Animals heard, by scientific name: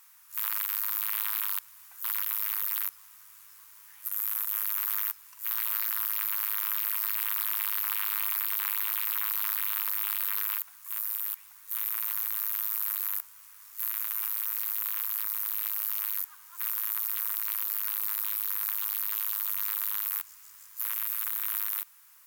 Roeseliana roeselii